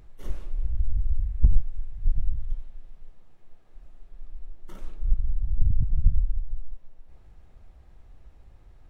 Atmospheric building outside
Building Rode Outdoors